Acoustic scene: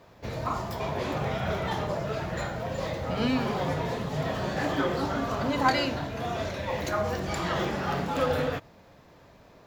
restaurant